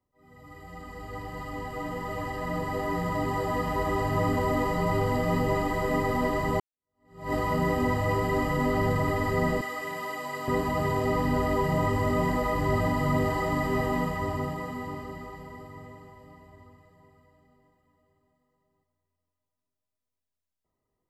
Deep and dark dramatic pad with alot of disonances. Dim / Aug chords in perfect harmony